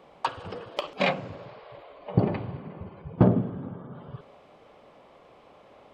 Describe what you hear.
Incidental loop made from an old lock hitting against a metal door.